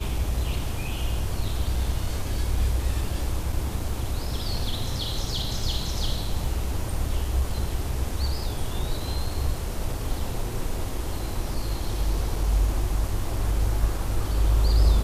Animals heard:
Black-throated Blue Warbler, Eastern Wood pewee, Ovenbird, Scarlet Tanager